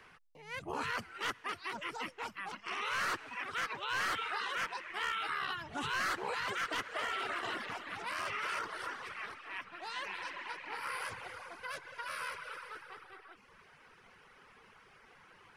evil witch laughin compilation
group laughing loudly maniacally reverb fades in
laughs, mixed